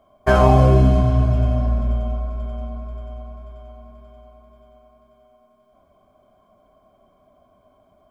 A loud, sudden haunting chord with a metal hit
creepy, digital, haunted, horror, metal, scary, spooky, sting, surprise, suspense, synth, thrill